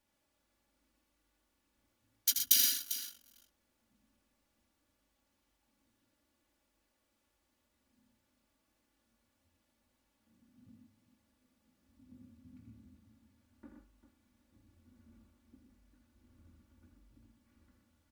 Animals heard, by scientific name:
Arcyptera tornosi